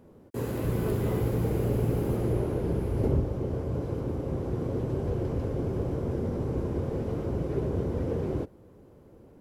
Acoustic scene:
subway